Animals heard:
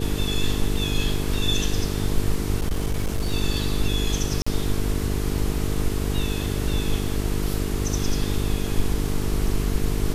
Black-capped Chickadee, Blue Jay